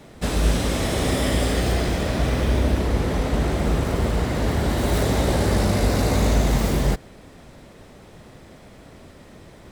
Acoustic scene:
street